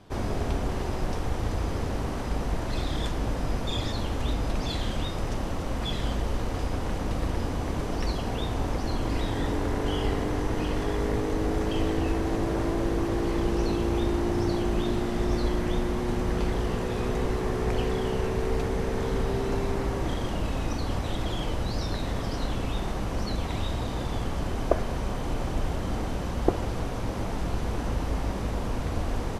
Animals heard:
Boat-billed Flycatcher, Cabanis's Wren